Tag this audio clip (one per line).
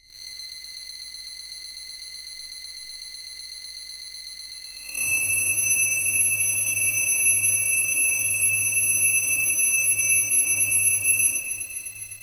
alarm
clock
compression
sample